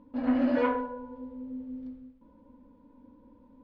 Metal Rub 5
Rubbing a wet nickel grate in my shower, recorded with a Zoom H2 using the internal mics.
resonant, nickel, metal, rub